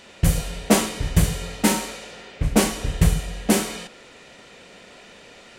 Rock beat loop 17 - pop shuffle
A simple little popping beat. Ride.
Recorded using a SONY condenser mic and an iRiver H340.